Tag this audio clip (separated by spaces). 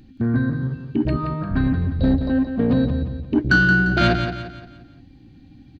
fender funk jazz rhodes